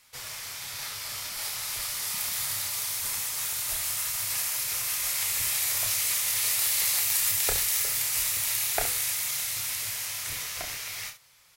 The sizzeling sound of ground meat in a wok.